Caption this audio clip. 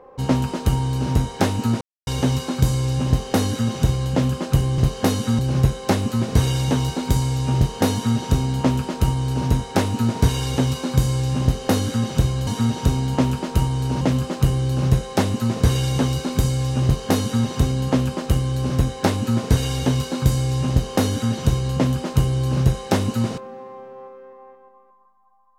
Groovy Bass Action Theme Music
A cool, upbeat action theme song using bass + drums + synth.
bass, bump, channel, film, guitar, intro, logo, music, mysterious, news, podcast, rock, synth, upbeat